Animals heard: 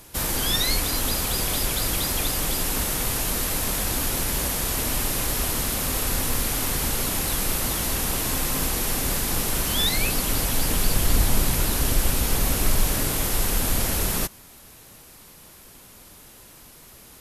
Hawaii Amakihi